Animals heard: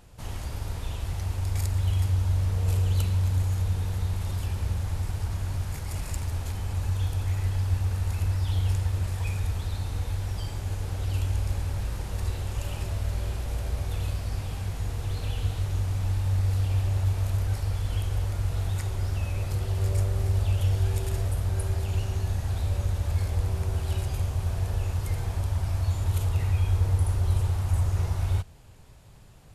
Red-eyed Vireo